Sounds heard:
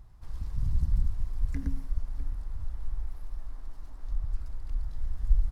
wind